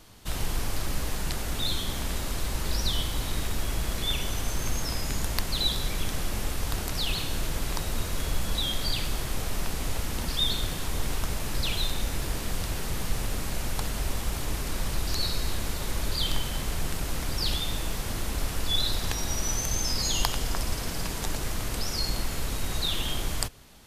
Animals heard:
Black-throated Green Warbler, Blue-headed Vireo, Red Squirrel